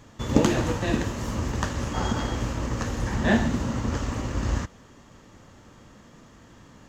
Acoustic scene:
subway station